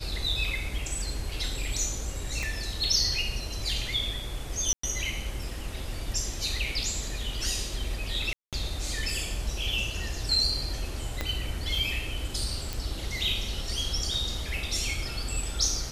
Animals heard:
Chestnut-sided Warbler, Gray Catbird